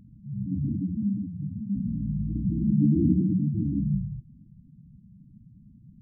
Monster Growl
I recorded me growling and edited the background noises. I added a reverb for that movie feel.
growling, growl, scary, creature, beast, low, monster, horror, roar, monsters